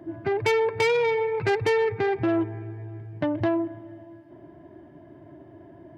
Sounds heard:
electric guitar, guitar, plucked string instrument, musical instrument, music